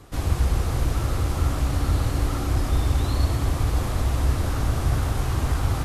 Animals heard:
American Crow